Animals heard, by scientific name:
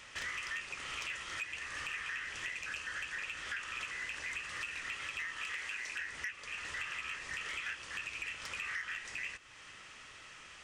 Boana bischoffi, Scinax perereca, Sphaenorhynchus surdus